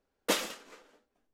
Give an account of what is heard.
aluminum cans rattled in a metal pot
aluminum, cans